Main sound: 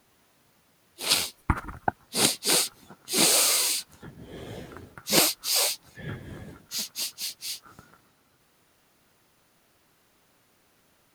sniff